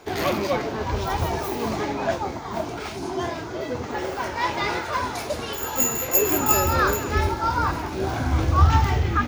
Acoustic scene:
park